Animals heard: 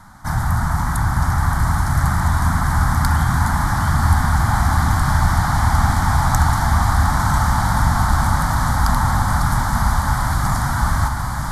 Eastern Towhee